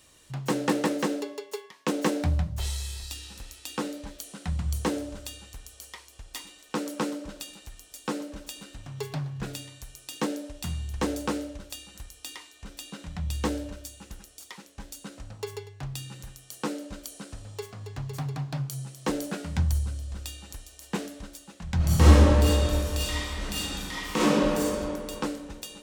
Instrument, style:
drum kit, latin